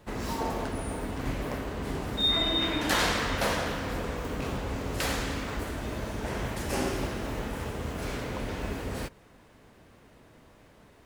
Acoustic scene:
subway station